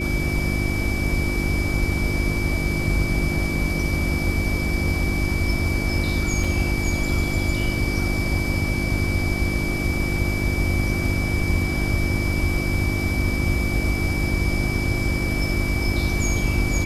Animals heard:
Song Sparrow